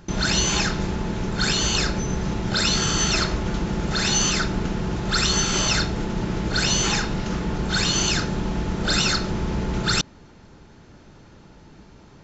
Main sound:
slide rail